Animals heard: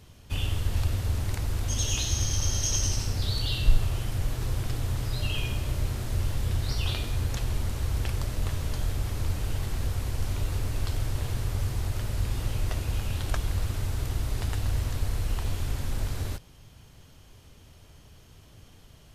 Downy Woodpecker, Red-eyed Vireo